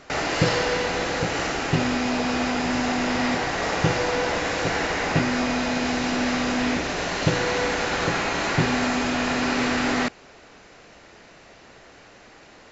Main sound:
slide rail